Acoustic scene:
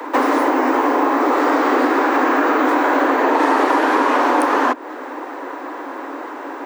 elevator